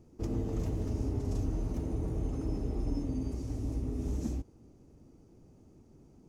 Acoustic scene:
bus